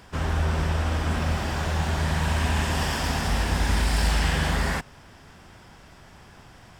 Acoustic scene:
street